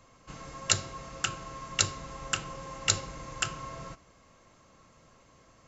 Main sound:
valve